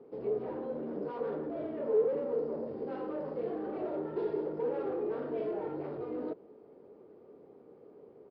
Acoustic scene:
cafe